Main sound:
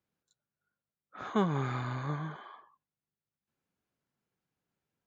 sigh